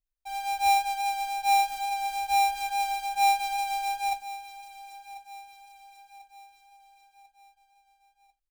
17 Tehoste lasinsoitto6
Playing a water glass, a very even, sinewave-like sound
glass, resonance, ringing, wineglass